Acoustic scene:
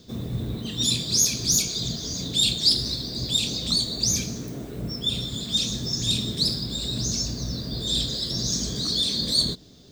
park